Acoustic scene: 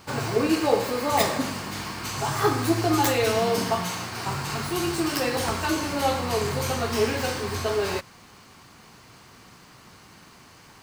cafe